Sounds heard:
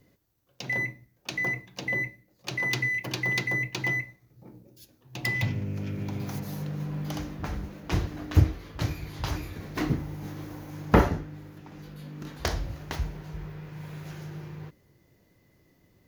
microwave